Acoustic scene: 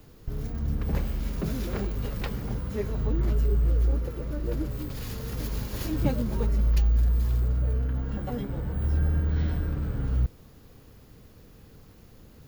bus